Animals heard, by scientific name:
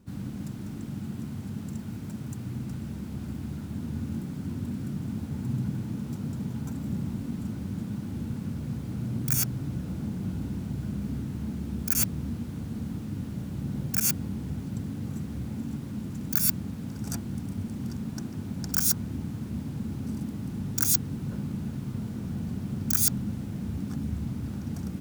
Odontura macphersoni